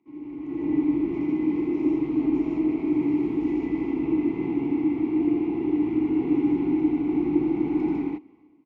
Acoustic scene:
subway